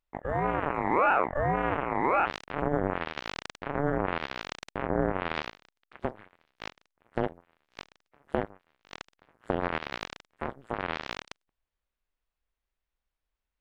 Fourth ironspring all_out Nederland_Lederland Netherlands-Leatherland.
Long sound at the end
homemadevocoder, vocodervice1, 4